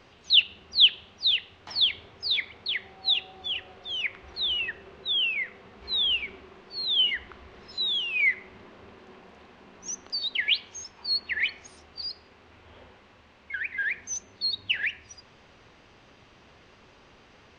08 may 2013: about 19.00, Gorna Wilda street in Poznan (Polnad). In a flat. The young man pretends a bird.
marantz pmd661 + shure vp 88, no processing
bird, boy, fieldrecording, human, poland, poznan, voice